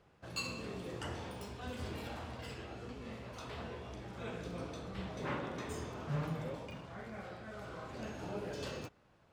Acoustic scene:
restaurant